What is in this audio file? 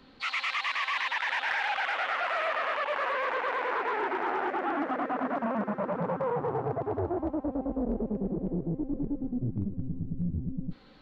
Harsh, distorted dropping filter sweep from a Clavia Nord Modular synth.
bleep, clavia, distorted, drop, filter, fx, harsh, modular, sweep